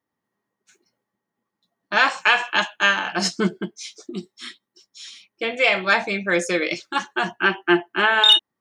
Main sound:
laughter